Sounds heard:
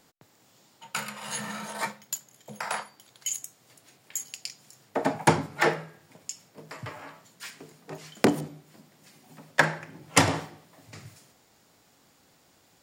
door open close, keychain